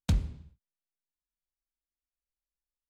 phat kick 2
loop beat drum